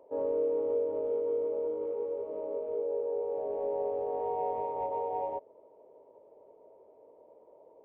Rhodes volume turned by hand like some waves. Reverb, distortion, echo. These make endless textures.
ambient, atmosphere, dreamy, drone, piano, rhodes